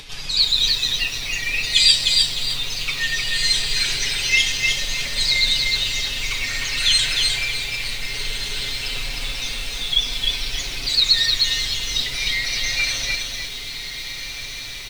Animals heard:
Apapane, Hawaii Akepa, Iiwi